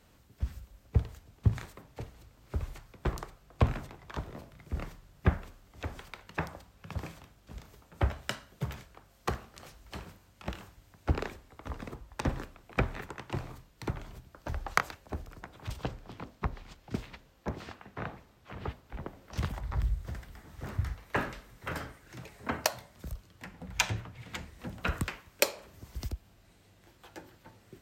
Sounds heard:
door open close, footsteps, light switch